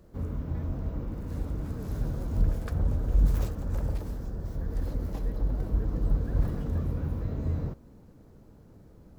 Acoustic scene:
car